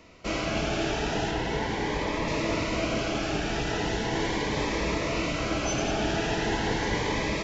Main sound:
fan